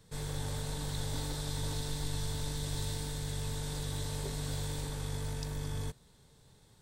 A fridge.
Recorded by Sony Xperia C5305.
noise, fridge, house-recording, drone, appliance, ambience, refrigerator